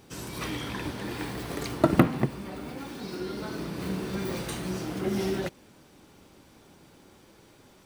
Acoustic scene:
restaurant